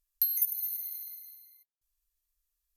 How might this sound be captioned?
A digital sound effect intended for video game/menu use. Bright, digital windchimes. Will upload the full pack soon.
effect, digital, computer, serum, bleep, hud, short, sfx, sound-design, synthesizer, synth, noise, machine, automation, clicks, command